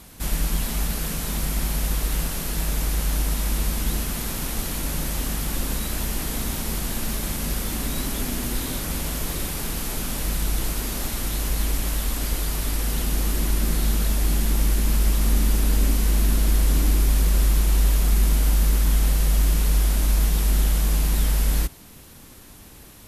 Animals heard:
Eurasian Skylark, Warbling White-eye